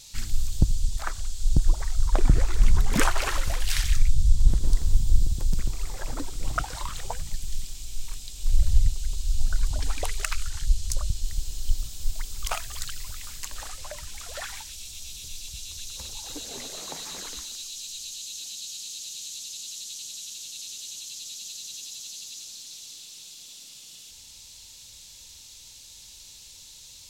A soundscape of a canoeist, with birds and the typical later Summer insects
swelling. Recording made near a small Mid-western pond with my Zoom H4-N recorder and its built-in microphones.